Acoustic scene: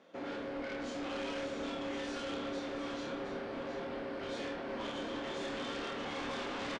bus